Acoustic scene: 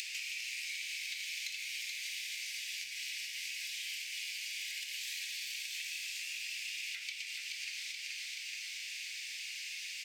kitchen